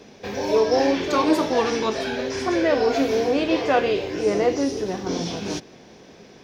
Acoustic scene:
restaurant